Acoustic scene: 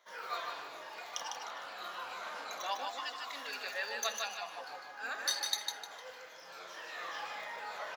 restaurant